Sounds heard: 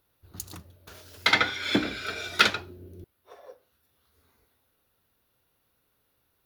cutlery dishes, window open close